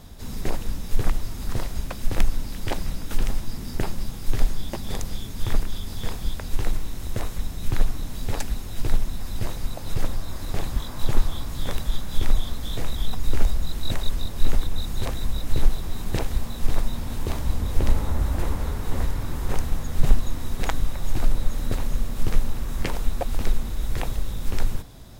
walking on the fall street
night, fall, cricket, insects, footstep, walk, footsteps, Japanese, field-recording, Japan, walking, steps